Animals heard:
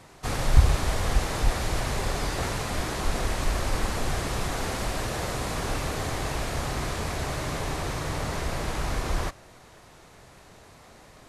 Red-winged Blackbird